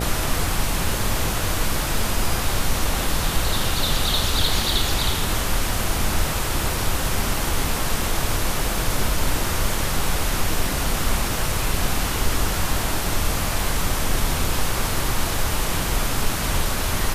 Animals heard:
Black-throated Green Warbler, Ovenbird